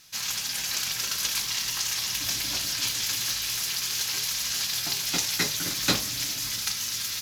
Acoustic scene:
kitchen